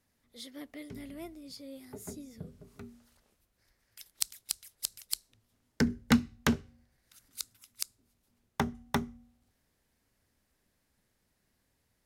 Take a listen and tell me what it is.
mysounds-Nolwenn-ciseaux
mysounds, saint-guinoux